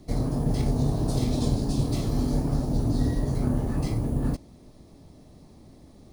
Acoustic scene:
elevator